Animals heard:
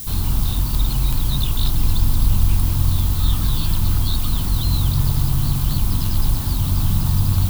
Eurasian Skylark